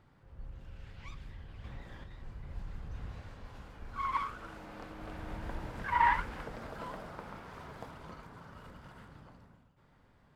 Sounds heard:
car, motor vehicle (road), vehicle